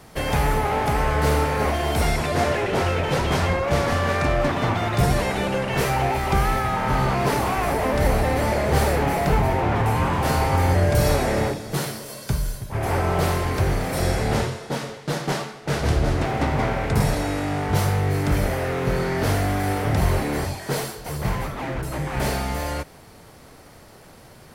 Jammin with Snapper
I got the drum track from Snapper4298
Had fun this morning jammin' with him.
hard, metal, Rock, jam, 4298, loop, snapper